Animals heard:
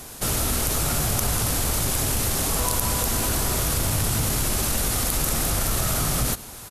Canada Goose